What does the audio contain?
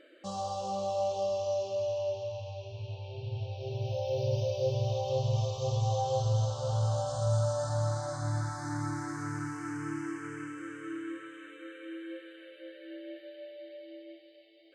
Another soundscape created in MetaSynth.